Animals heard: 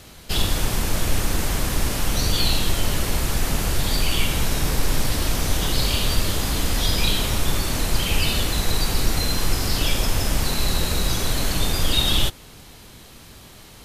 Eastern Wood pewee, Red-eyed Vireo, Winter Wren